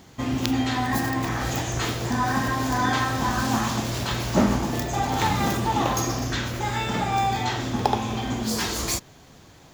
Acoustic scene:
cafe